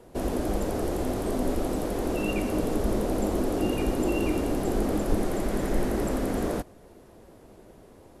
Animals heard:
Tufted Titmouse, unidentified bird